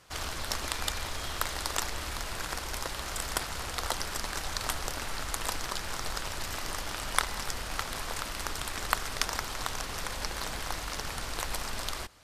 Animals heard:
Hermit Thrush